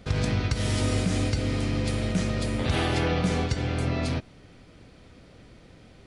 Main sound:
laughter